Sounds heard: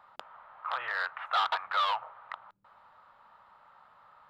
male speech and man speaking, speech, human voice